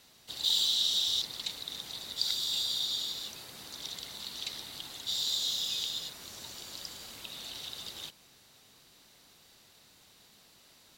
Scuba Diver Worker
Submarine workers breathing and fumbling around.
breath, breathing, liquid, sea, sink, sinking, subsea, swim, swimming, uboot, underwater, water, worker